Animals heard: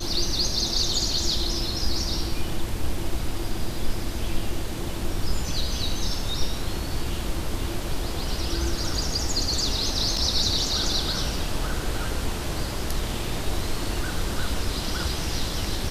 American Crow, Chestnut-sided Warbler, Chipping Sparrow, Eastern Wood pewee, Indigo Bunting, Ovenbird